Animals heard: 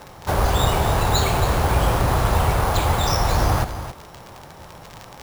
Gray Catbird